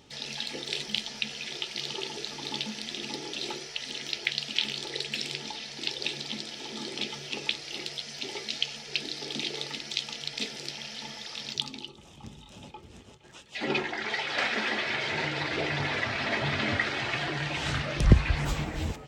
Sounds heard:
running water, toilet flushing